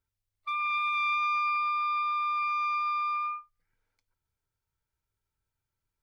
Sax Soprano - D6
Part of the Good-sounds dataset of monophonic instrumental sounds.
instrument::sax_soprano
note::D
octave::6
midi note::74
good-sounds-id::5602